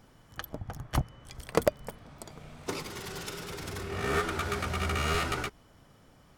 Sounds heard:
vehicle